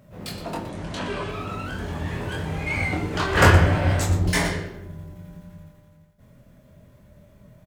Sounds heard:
sliding door, door, domestic sounds and home sounds